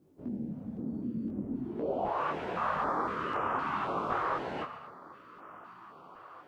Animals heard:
Black-throated Green Warbler, Red-eyed Vireo